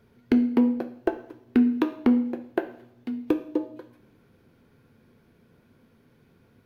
A common martillo variation influenced by some known bongoceros, notably Johnny "Dandy" Rodriguez